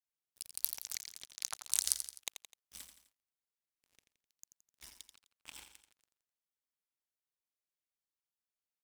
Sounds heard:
chewing and mastication